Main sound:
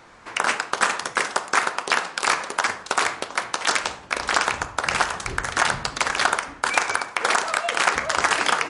clapping